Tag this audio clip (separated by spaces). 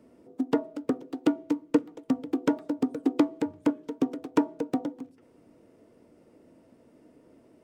environmental-sounds-research drum bongo percussion